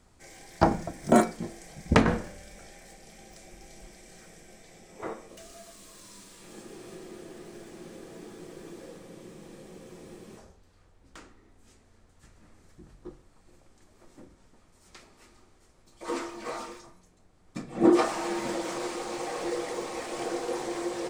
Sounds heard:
cutlery dishes, footsteps, running water, toilet flushing, wardrobe drawer open close